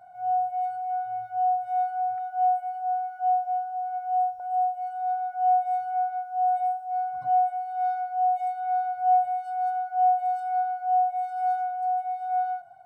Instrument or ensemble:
wine glasses